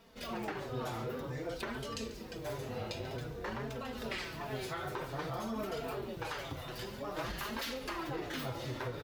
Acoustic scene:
restaurant